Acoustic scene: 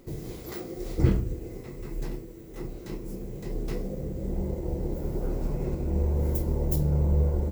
elevator